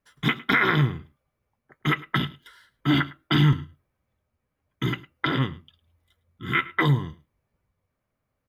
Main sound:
throat clearing